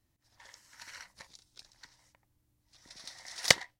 This is a tape measure being drawn out and back in.